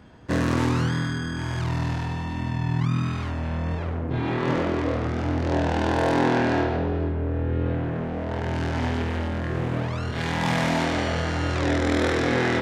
Terror/Psycho Stereo Ambiance
ambiance, ambient, anxious, atmos, atmosphere, background, creepy, disturbing, fear, haunted, psycho, scary, sinister, soundscape, spooky, terrifying, terror, thrill, unsetteling